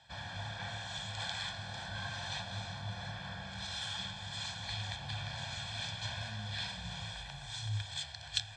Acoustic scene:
elevator